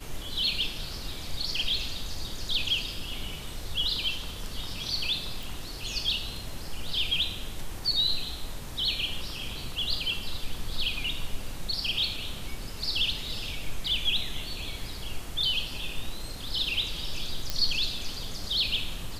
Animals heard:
Eastern Wood pewee, Ovenbird, Red-eyed Vireo